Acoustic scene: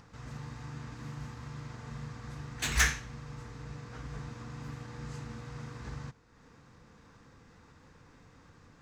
restroom